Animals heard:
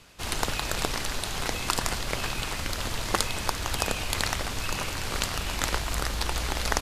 American Robin